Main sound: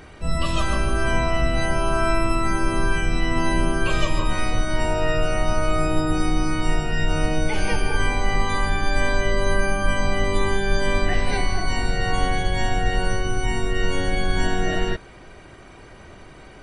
laughter